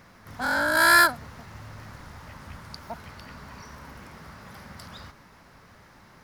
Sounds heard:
bird, fowl, wild animals, animal, livestock and farm animals and working animals